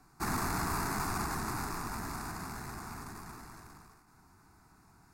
large destruction01
army, artillery, bomb, boom, destruction, explosion, explosive, game, games, military, video, war